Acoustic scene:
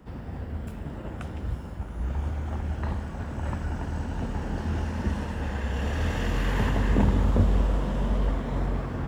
residential area